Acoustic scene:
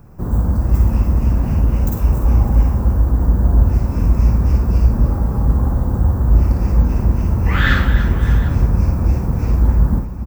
park